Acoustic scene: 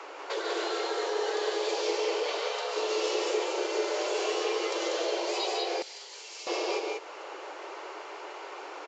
crowded indoor